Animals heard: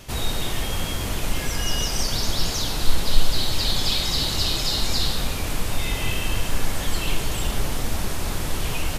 Black-capped Chickadee, Blackburnian Warbler, Chestnut-sided Warbler, Ovenbird, Red-eyed Vireo, Wood Thrush